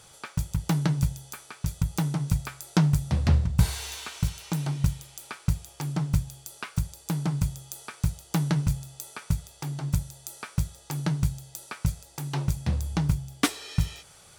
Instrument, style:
drum kit, afrobeat